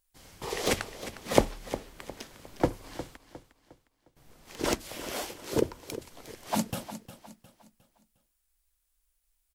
paving 15d darkshoes onoff
Putting dark shoes on/off on pavement. Recorded with a ZOOM H2 in a basement of a house: a wooden container filled with earth onto which three larger paving slabs were placed. Normalized with Audacity.
footsteps, step, footstep, steps